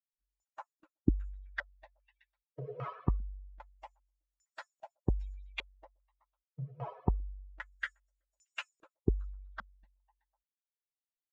A TR-808 beat at 120 BPM. Enjoy!